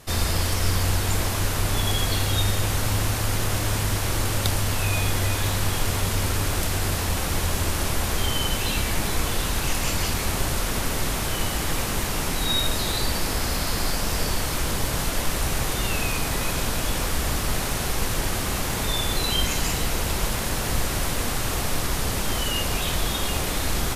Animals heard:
American Robin, Hermit Thrush, Orange-crowned Warbler